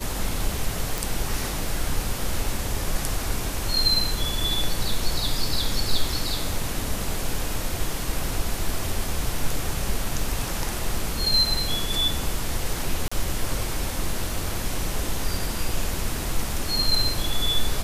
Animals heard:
Black-capped Chickadee, Black-throated Green Warbler, Ovenbird